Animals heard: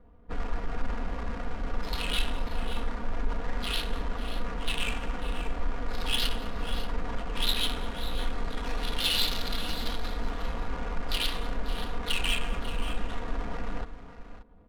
Ovenbird, Red-eyed Vireo